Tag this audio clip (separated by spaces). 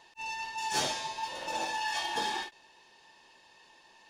ambient msic noise